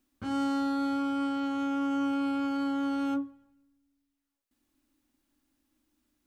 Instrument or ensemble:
contrabass